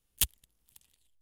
shell crunch - wide 04
Crushing an egg shell.
Recorded with a Tascam DR-40 in the A-B mic position.
crunch, crush, wide, crack, egg, egg-shell, stereo, shell, foley, break